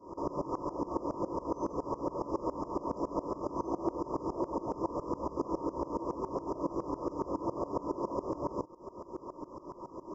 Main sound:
pump